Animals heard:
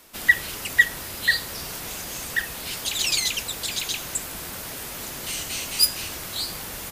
Red-fronted Tinkerbird, Rufous Chatterer